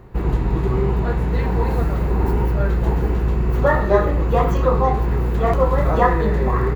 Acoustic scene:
subway